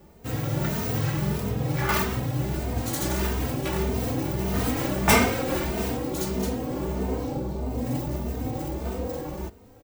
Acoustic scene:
elevator